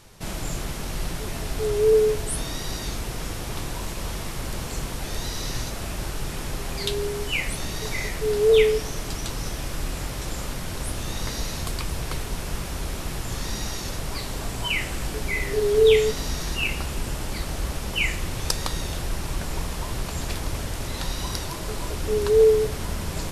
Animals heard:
Streaked Saltator, White-tipped Dove